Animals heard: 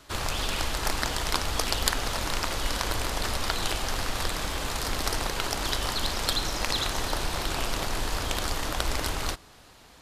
Ovenbird, Red-eyed Vireo